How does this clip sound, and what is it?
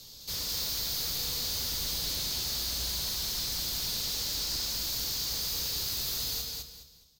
AkasakaHieJinjaCicadas 4mics
The sound of summer in Japan. Surrounded by cicadas everywhere in the quiet grounds of Sanno Hie Jinja in Akasaka, Tokyo I recorded this with 4 mics. Mixed it down and ran it through a compressor/limiter.